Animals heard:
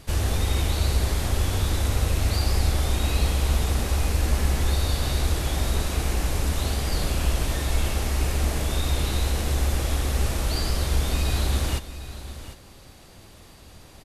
Eastern Wood-Pewee, unidentified bird